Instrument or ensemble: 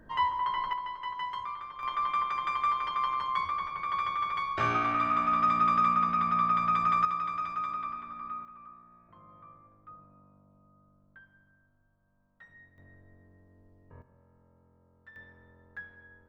solo piano